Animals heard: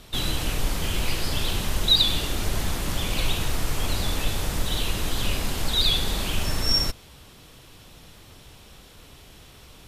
Black-throated Green Warbler, Blue-headed Vireo, Eastern Wood pewee, Red-eyed Vireo